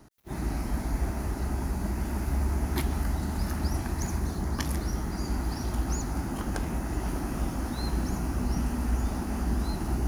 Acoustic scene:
park